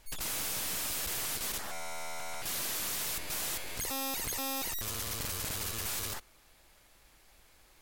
Glitch sound from RAW PDF
A raw PDF file loaded into audacity, giving a nice glitch sound
digital, electronic, glitch, noise, sound-design